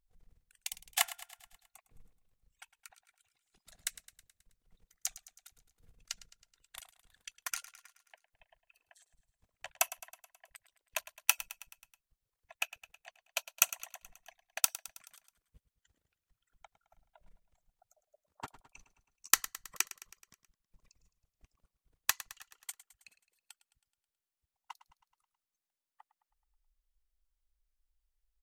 Movement of an old DSLR camera, shifting the lens, opening the film canister, capturing a photo, and opening the camera inners.
broken, cam, canon, click, OWI, photography, playing, shifting, shot, shutter, snap